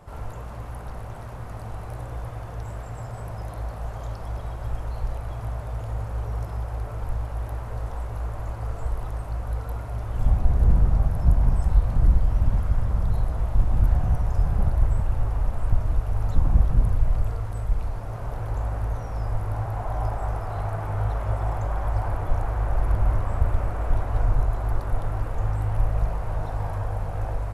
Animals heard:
Red-winged Blackbird, Song Sparrow